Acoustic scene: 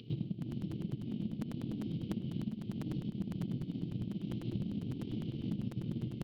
subway